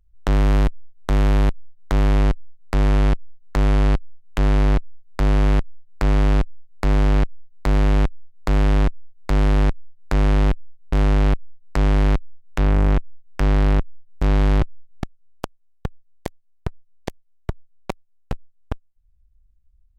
EM magnetic valve05
electromagnetic scan of a magnetic valve - on and off like a techno bassline. sounds a lot like synthesized sound.
electromagnetc, electronic, pulse, scan, synthesizer, valve